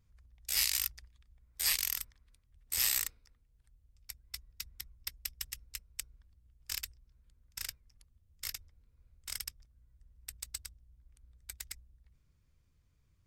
Ratchet Screwdriver
Various sounds from a ratchet screw driver.
screwdriver, ratchet, tools, socket, tool